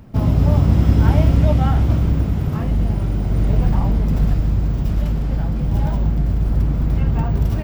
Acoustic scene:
bus